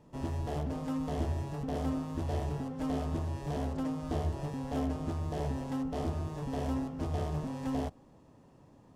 sax realtime edited with max/msp
sax-riff, loop, sax, quarrelling, ducks, edited, dark